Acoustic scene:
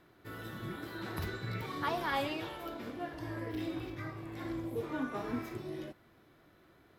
crowded indoor